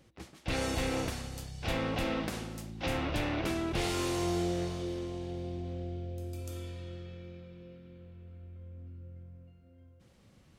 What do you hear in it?
Today I have a short cheerful intro for your (commercial) project.
Exception: Political or sexual content